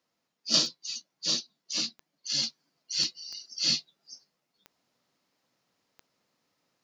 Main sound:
sniff